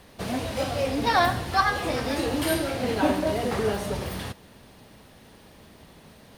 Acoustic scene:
restaurant